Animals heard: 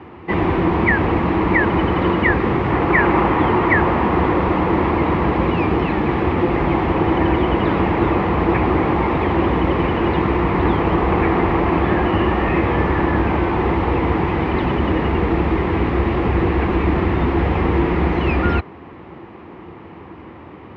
Brubru, Red-and-yellow Barbet